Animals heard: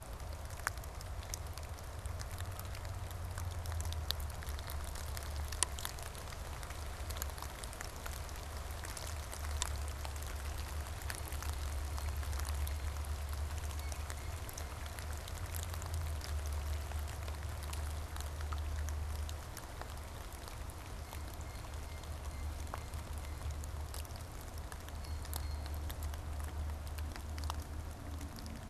Blue Jay